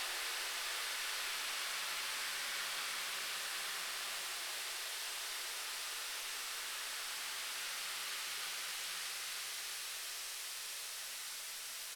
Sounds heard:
thunder, rain, water, thunderstorm